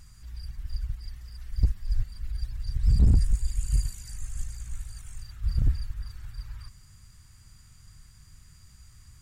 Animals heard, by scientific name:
Tettigonia cantans